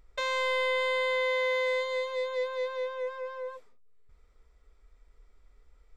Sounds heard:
wind instrument and woodwind instrument, musical instrument, music